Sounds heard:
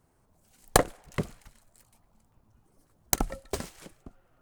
wood